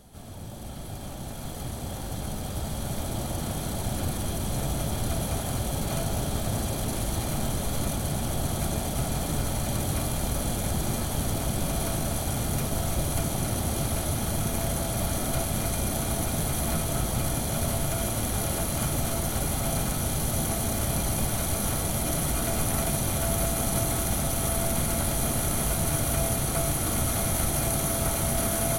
A kettle coming to a boil
boiling-water, kettle, gas-oven, steam